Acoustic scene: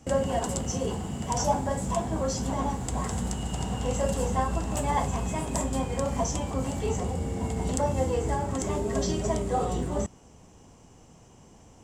subway